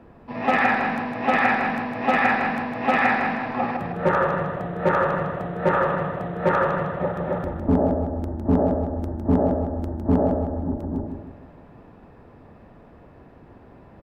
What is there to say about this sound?
A single YEAH repeated, stretched and pitch shifted in cubase.Enjoy !!!
repetiton, speak, word, scream, shift, vocal, pitch